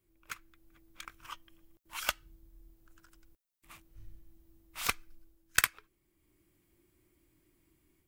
Sound of taking cassette out from box. (Multiple takes)
box, cassette, foley